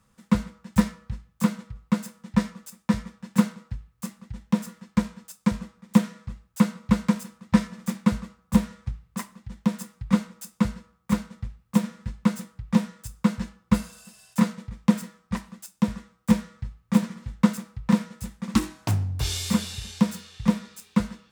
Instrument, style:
drum kit, neworleans